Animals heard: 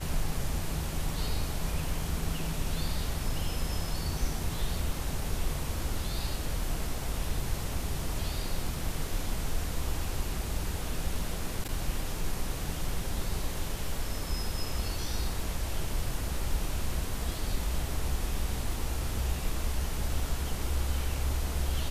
Black-throated Green Warbler, Hermit Thrush, Scarlet Tanager